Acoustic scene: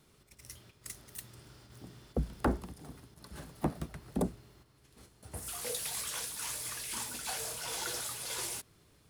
kitchen